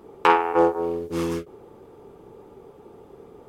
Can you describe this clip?
Jew's harp sigle hit
folk, jews-harp, folklore, lips, tongue, mouth-harp